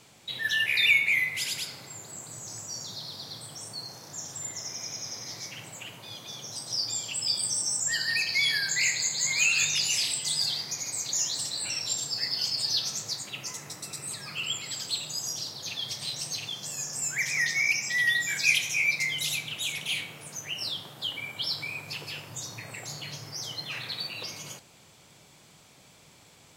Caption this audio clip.
Gloucestershire wood in late April. Mid-morning. Birdsong. Blackbird and others